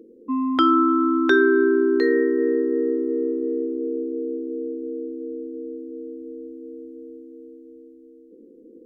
Vibraphone Transition Music Cue
This is a short transitional music cue I made using a vibraphone. This could be used in a cartoon or a story or something. It can be used as an audio cue in between scenes.